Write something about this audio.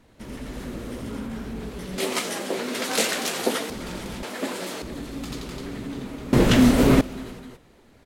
In a goverment office people work and walk around their desk. Recorded with zoom H2n in stereo.